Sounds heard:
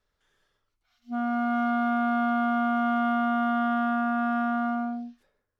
wind instrument and woodwind instrument, musical instrument, music